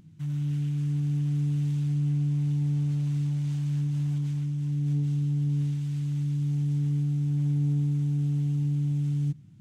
A long subtone concert D natural on the alto sax.